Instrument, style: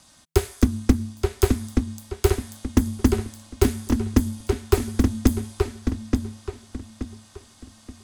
drum kit, rock